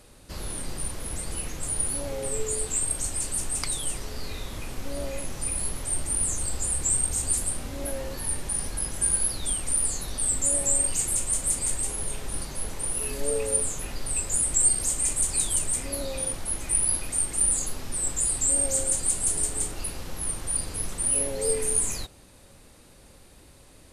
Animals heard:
Chestnut-capped Brushfinch, unidentified bird